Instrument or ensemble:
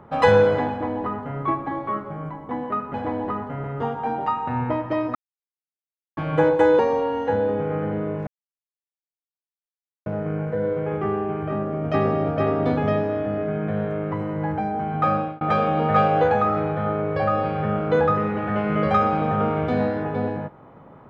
solo piano